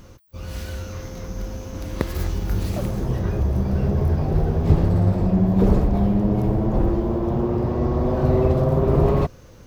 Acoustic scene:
bus